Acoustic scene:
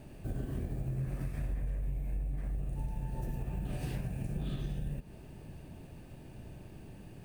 elevator